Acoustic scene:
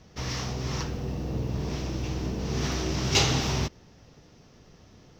elevator